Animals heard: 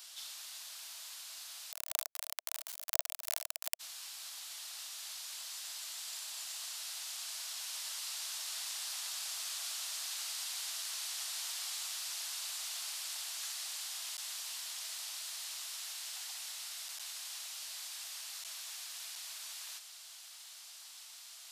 Black-and-white Warbler